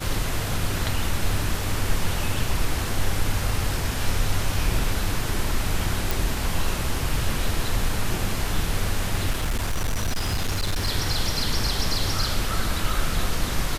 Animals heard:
American Crow, Black-throated Green Warbler, Ovenbird